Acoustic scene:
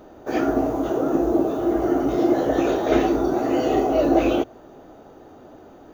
park